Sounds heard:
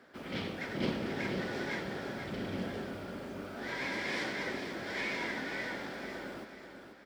wind